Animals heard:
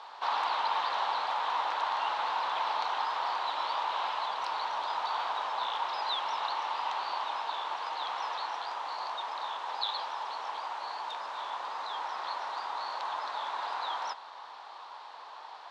Eurasian Skylark